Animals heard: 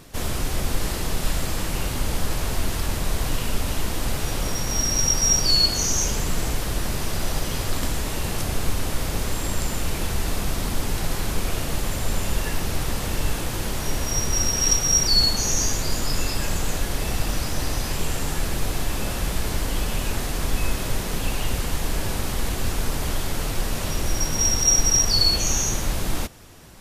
American Robin, Black-throated Green Warbler, Blue Jay, Cedar Waxwing, Northern Parula, Red-eyed Vireo